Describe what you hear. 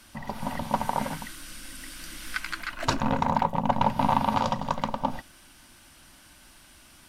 Just a regular coffee machine.
recording equipment used - pro tools, mbox 3 and sE Electronics X1
koffein, kaffekokare, kaffe, kettle, cofe, machine